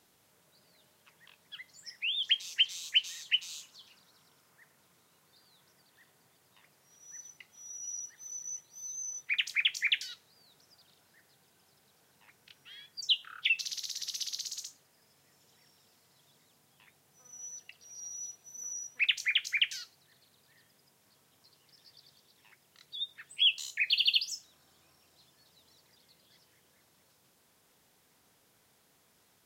nightingale inside a willow hedge, in the morning /ruiseñor dentro de un seto de sauces, por la mañana
birds, south-spain, nature, nightingale